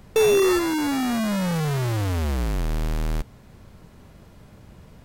Bassy Sweepdown Talker
8-bit, arcade, chip, chippy, chiptune, lo-fi, noise, retro, vgm, video-game